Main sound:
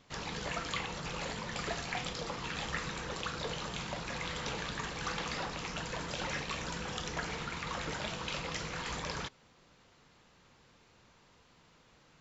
pump